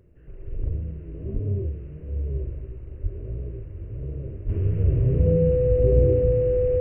unkonwn transmission2
analog, comms, communication, digital, distorted, distortion, electronic, field-recording, garbled, government, military, morse, noise, radar, radio, receiver, signal, soundscape, static, telecommunication, telegraph, transmission, transmitter